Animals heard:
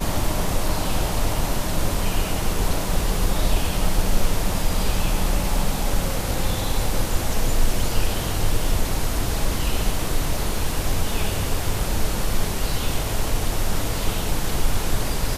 Blackburnian Warbler, Red-eyed Vireo